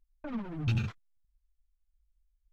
PowerDown Faster
Powering down a computer/machine, but faster. Can be pitched higher or lower. Made using Ableton's Operator and Analog synths.